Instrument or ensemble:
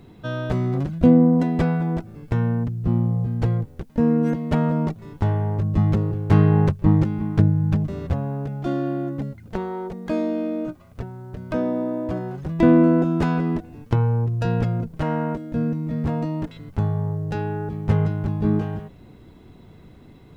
acoustic guitar